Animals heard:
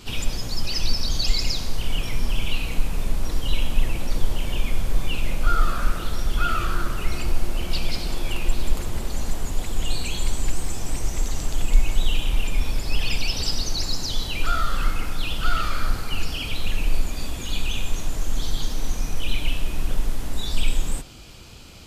American Crow, American Robin, Black-and-white Warbler, Chestnut-sided Warbler, Hairy Woodpecker, Pine Warbler, Red-eyed Vireo, Tufted Titmouse